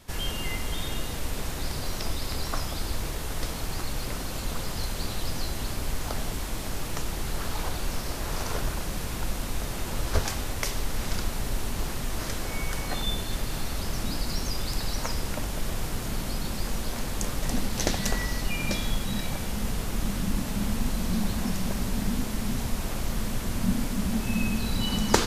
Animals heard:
Common Yellowthroat, Hermit Thrush, Magnolia Warbler